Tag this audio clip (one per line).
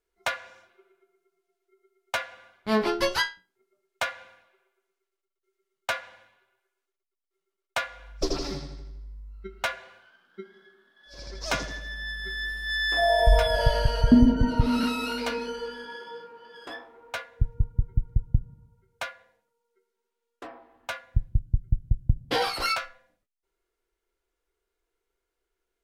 Aalbers
Calidoscopi19
SantAndreu
SaraFontan
Soundscapes